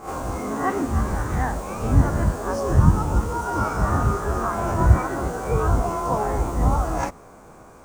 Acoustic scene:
park